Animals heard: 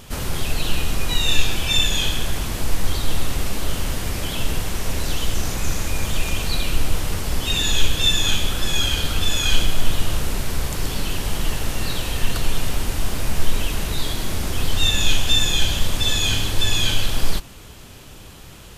Blackburnian Warbler, Blue Jay, Red-eyed Vireo